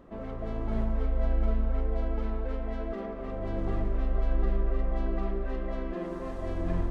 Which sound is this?
Music for games, movies, or just listen to!
Enjoy and follow me!
Album: Awakening
Genre: Retrowave, Chillwave, Electronic.
Purpose: Concentration and meditation!
Description:
Awakening album - designed to help people who need high concentration.
Enjoy human!
The best regards,